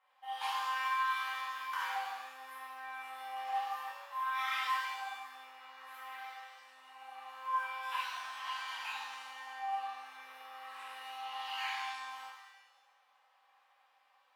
brushing my teeth with a sonicare electric toothbrush, then rinsing and spitting.